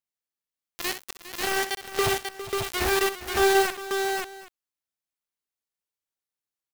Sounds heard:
female singing, human voice, singing